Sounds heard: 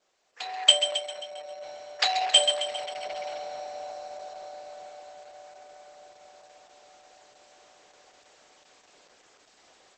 doorbell, door, domestic sounds and home sounds, alarm